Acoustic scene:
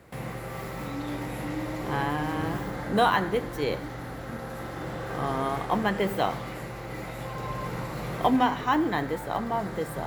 crowded indoor